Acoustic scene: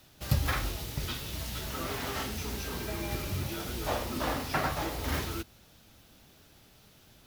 restaurant